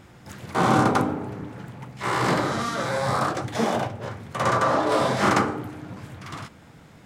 Ferry pontoon pier squeaking in light waves, rubber on metal
Hamburg City Harbour #1
A metal bridge over two pontoon piers is squeaking in the light waves of the Elbe river at the Hamburg city ferry terminal "Fischmarkt", sound of the waves hitting the pier are audible as well.
blends well with the other 2 recordings of the "Hamburg City Harbour" pack.
docks, field-recording, hamburg, harbor, harbour, pontoon, rubber, rubber-on-metal, squeaking, water